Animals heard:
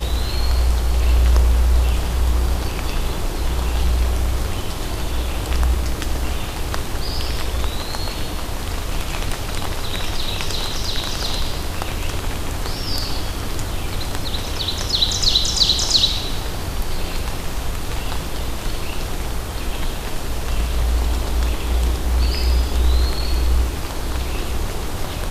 Eastern Wood pewee, Ovenbird